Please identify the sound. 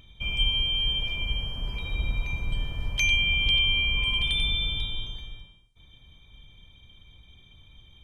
Wind Chimes 2 1 17 Lincoln Ne 25 degrees
The sounds of my lesser wind chimes as a northern front blew through on February, 2, 2017. Temperature 20-degrees Fahrenheit.
chimes, Lincoln-Nebraska, Nebraska, tubular-bells, wind, wind-chimes